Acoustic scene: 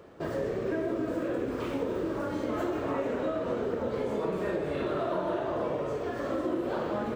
subway station